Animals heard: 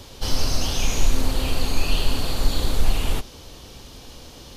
Black-throated Blue Warbler, Pine Warbler